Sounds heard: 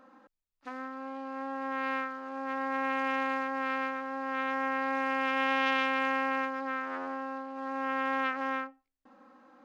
trumpet, brass instrument, musical instrument, music